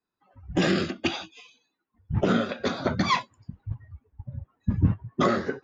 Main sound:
cough